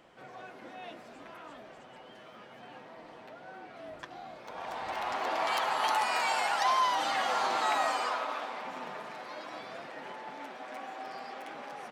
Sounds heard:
crowd, cheering, human group actions